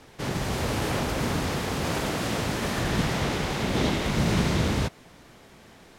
Storm on the coast. Wind and big waves.
Ouessant, Atlantic ocean, France 2020.
Recorded with Schoeps MS
Recorded on Sounddevice 633
4 different takes edited and mixed together